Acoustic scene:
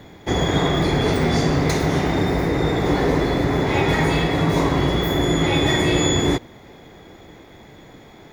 subway station